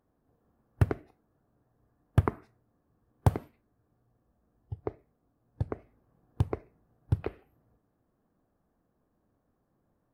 a total of eight footsteps- 4 with some impact and 4 softer ones. use how you want.
concrete, foot, footsteps, hard, surface